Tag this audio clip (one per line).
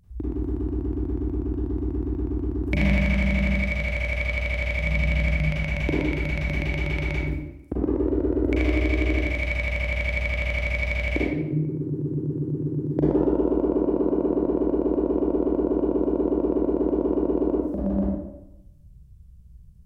univox
drum-machine
korg
analog
mini-pops
bd
toms
bonk
vintage
drums
bassdrum